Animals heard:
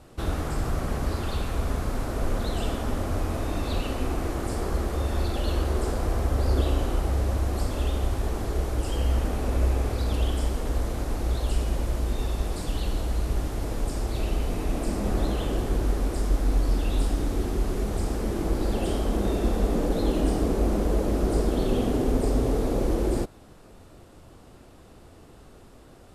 Red-eyed Vireo